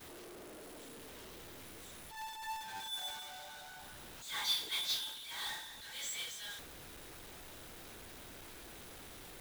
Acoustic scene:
elevator